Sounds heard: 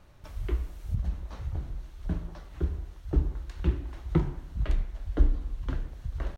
walk and footsteps